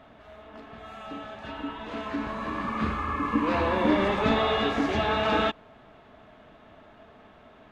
palm sunday procession 19.03.2016 św. wojciech in Poznań
19.03.2016: the Plam Sunday Procession recorded on the Saturday evening (around 9.00 p.m.) in front of the Saint Wojciech Church in the center of Poznań (Św. Wojciech street). Recorder Marantz PMD661MK II + shure vp88 (no processing).